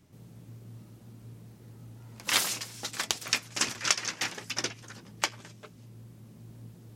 Cash Raining Down
A wad of 25 $20 bills being tossed in the air and falling to the floor.